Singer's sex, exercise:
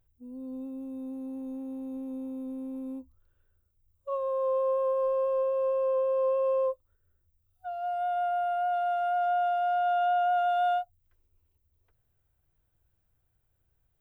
female, long tones